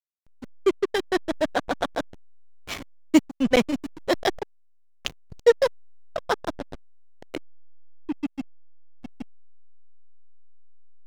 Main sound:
laughter